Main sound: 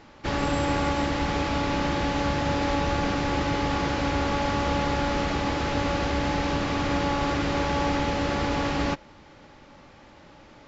fan